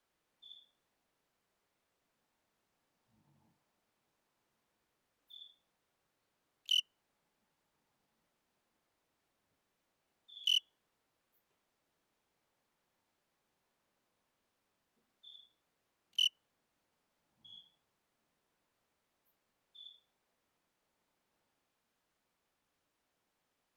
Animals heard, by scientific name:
Eugryllodes pipiens